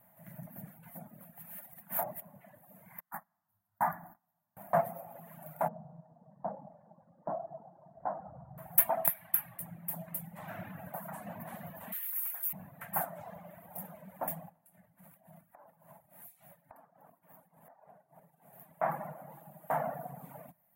Gormley model sculpture
The sound of footsteps while walking inside Anthony Gormley's metal sculpture at the White Cube gallery in London, with the last few seconds recorded while walking on the concrete floor of the galley after coming out of the sculpture. The sound echoes inside the metal sculpture and sound from other people can be heard at the beginning.
echoe, metal, footsteps